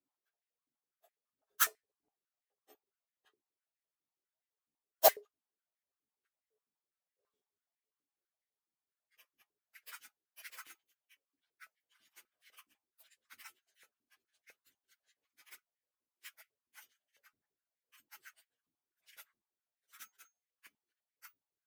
Two-pole circuit breaker recorded held in my hand, also pressed against a wooden board for more resonance. And some rattling mechanical handling noises at the end.
Useful as electrical switch click.
TLM-103 mic straight into Pro Tools. The only processing is a mild gate. At least it has a good noise floor.